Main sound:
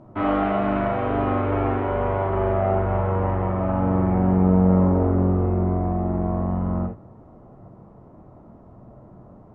airplane